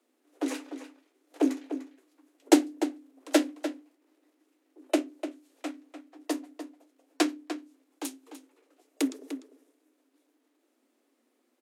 Cinematic - Punches - Hits
Cinematic, Foley, Punches, Stereo